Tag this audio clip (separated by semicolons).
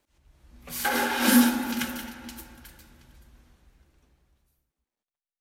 beer; disgusting; fart; human; stink